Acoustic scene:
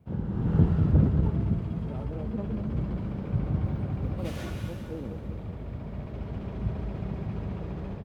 street